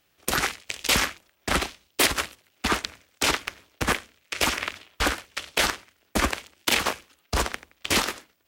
footsteps-gravel-01
field-recording, footsteps, gravel